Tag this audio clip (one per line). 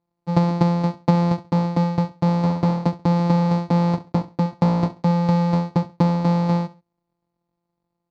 android
beep
beeping
computer
data
droid
electronics
high-tech
information
robotic
sci-fi
tech
technology